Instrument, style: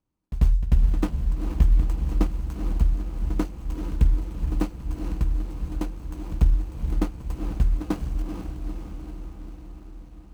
drum kit, rock